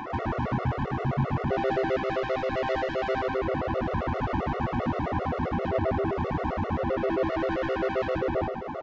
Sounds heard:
train, rail transport, vehicle